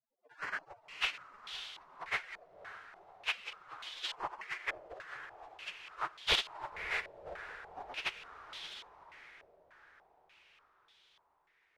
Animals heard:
African Gray Flycatcher, Red-backed Scrub-Robin